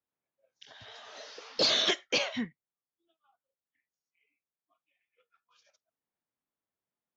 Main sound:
cough